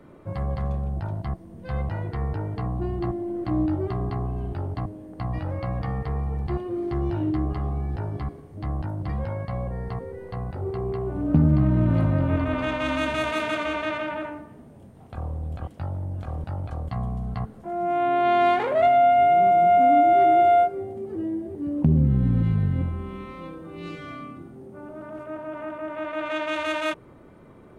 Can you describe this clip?
Jazz Improvisation
Fusion, Indie, Jazz